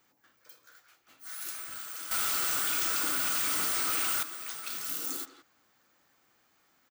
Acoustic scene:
restroom